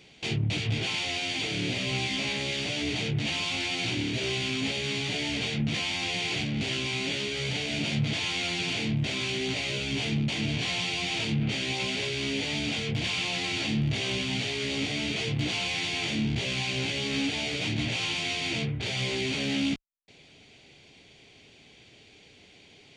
REV LOOPS METAL GUITAR 5
rythum guitar loops heave groove loops
groove, guitar, heavy, metal, rock, thrash